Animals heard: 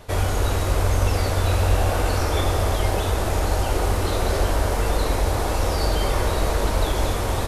Gray Catbird, Red-winged Blackbird